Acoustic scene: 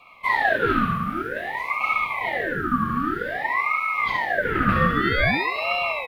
elevator